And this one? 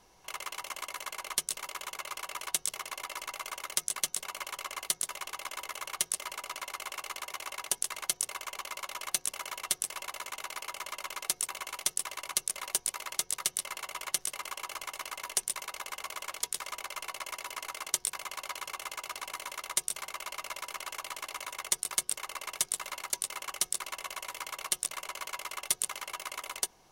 Ticker Tape Machine FF651
soft sporadic ticks interspersed in constant ticking
tape, ticker, ticks, constant